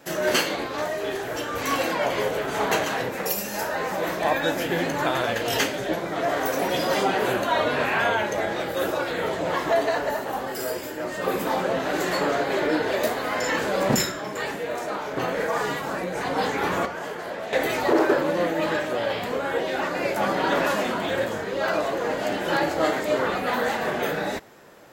Bill's Cafe in San Jose, California during the busy Sunday brunch time slot.
Simply recorded with my Samsung S8 phone. I was mainly curious to see what the spectrum of frequencies looked like, because it was comically loud in there.
atmo, atmosphere, background-sound, ambiance, kitchen, restaurant, ambient, noise, atmos, soundscape, fx, atmospheric, background, cafe, amb